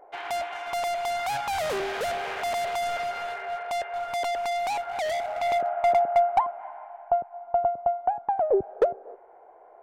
A distorted synth melody created with the Helm freeware synthesizer and fabfilter's Saturn distortion unit